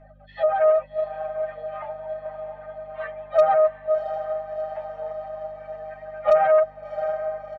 Original String loop. BPM 82